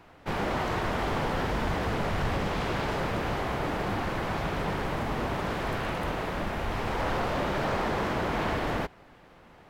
4ch-surround, wide angle field recording of the seaside at Warnemünde on the German Baltic Riviera.
Recording was conducted in October 2013 on a hotel balcony approx. 100m away from and 20m above the shoreline.
Recorded with a Zoom H2, these are the FRONT channels, mics set to 90° dispersion.